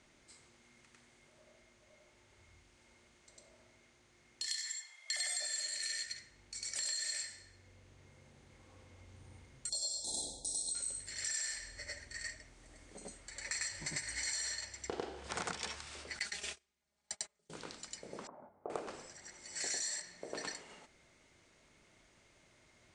Wood crush
I made this sound to talk about some weird sounds made of wood. It´s just me twisting a wooden basket.
Dunno if it´ll help anyone xD
wood, horror, screech, crush, mistery, chair